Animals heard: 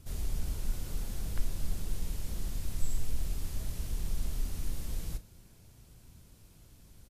Brown Creeper